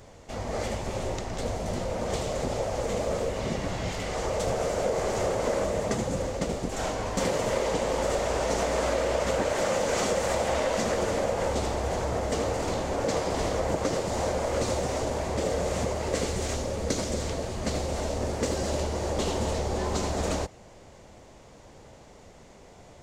Inside a TER train in France, sometimes a few people speaking in the compartment but very discreet. Made to help sleeping ;-) Recorded with integrated microphon on a Samsung Galaxy SII.